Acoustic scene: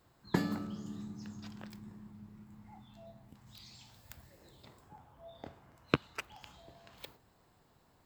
park